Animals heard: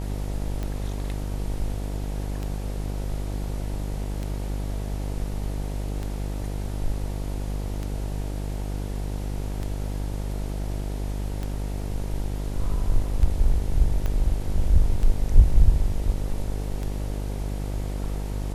Canada Goose